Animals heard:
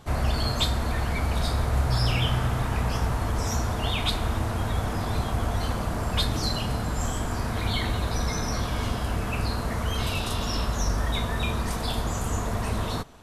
Gray Catbird, Red-winged Blackbird